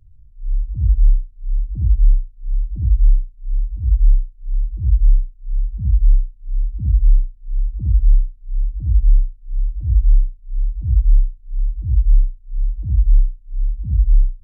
heartbeat regular
took a sample of a tr909 kick drum, stretched it, added some reverb, bass boost, compression split the track and offset it slightly to create a left to right pulse
heartbeat, body, beat, pulse